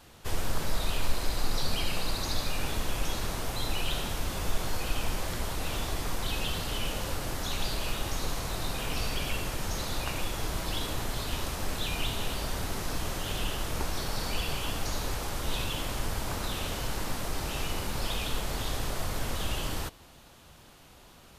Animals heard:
Pine Warbler, Red-eyed Vireo